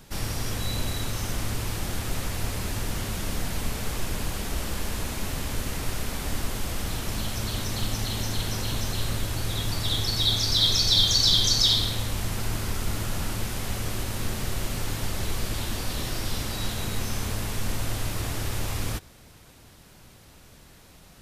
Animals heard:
Black-throated Green Warbler, Hermit Thrush, Ovenbird